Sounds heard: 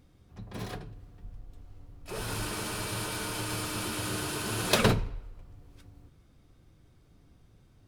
tools